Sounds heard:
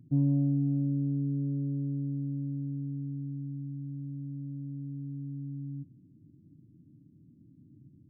bass guitar, guitar, plucked string instrument, musical instrument, music